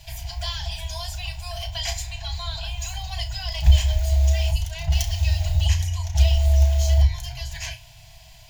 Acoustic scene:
car